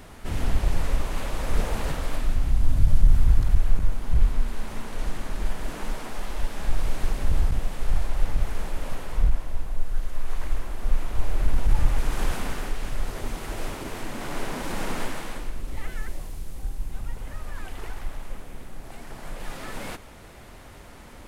Recorded at a beach in Santa Marta, Colombia